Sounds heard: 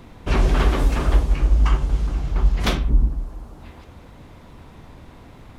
wardrobe drawer open close